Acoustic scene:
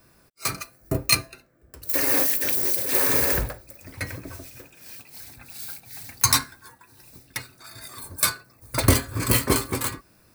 kitchen